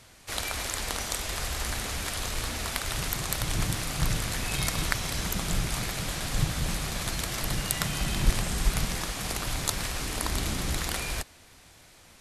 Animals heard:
Wood Thrush